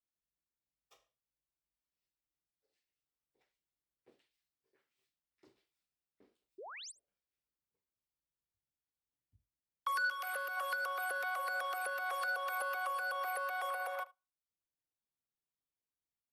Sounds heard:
footsteps, light switch, phone ringing